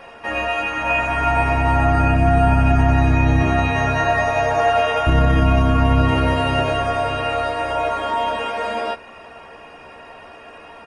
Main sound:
singing